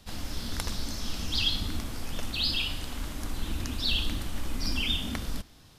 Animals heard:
Ovenbird, Red-eyed Vireo